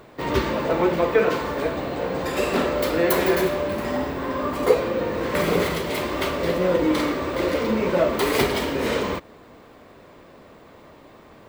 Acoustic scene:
restaurant